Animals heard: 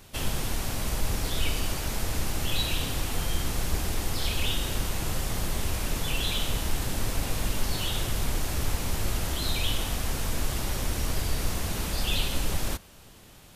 Black-throated Green Warbler, Hermit Thrush, Red-eyed Vireo